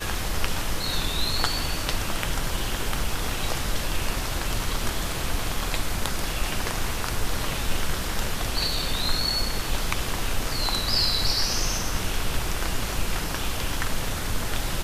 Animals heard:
Black-throated Blue Warbler, Eastern Wood pewee, Red-eyed Vireo